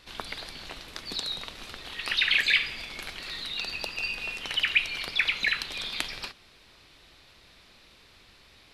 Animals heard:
Apapane, Omao